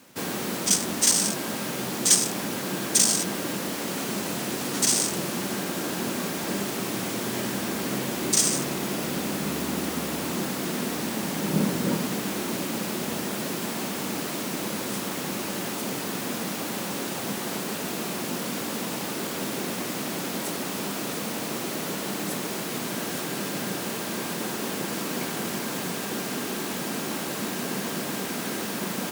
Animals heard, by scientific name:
Chorthippus mollis